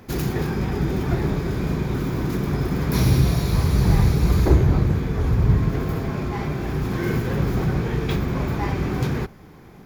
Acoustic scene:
subway